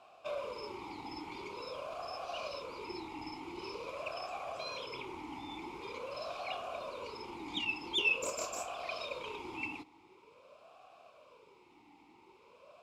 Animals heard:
Gray-backed Camaroptera